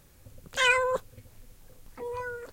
my cat meowing
meow, animal, meowing, kitty, pets, cat, cats, feline